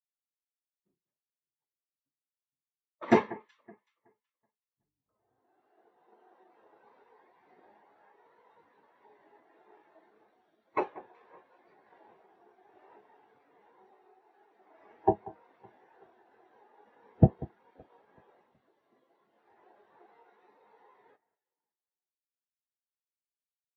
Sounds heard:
door open close, footsteps, vacuum cleaner